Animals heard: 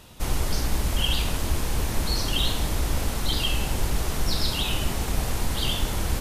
Red-eyed Vireo